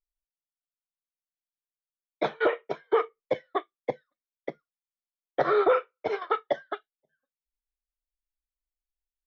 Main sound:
cough